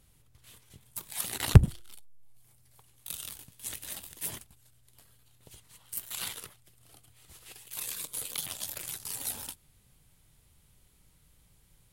Ripping Thick Sheet 01
Someone ripping thick paper.